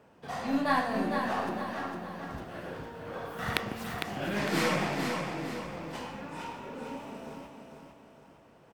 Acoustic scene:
crowded indoor